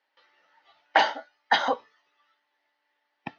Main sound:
cough